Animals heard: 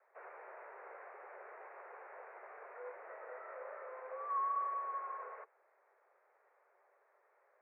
Common Potoo